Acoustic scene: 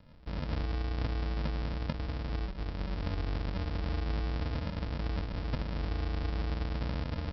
bus